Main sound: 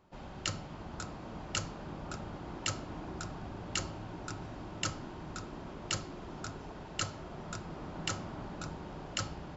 valve